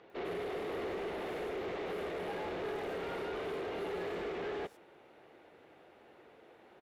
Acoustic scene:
subway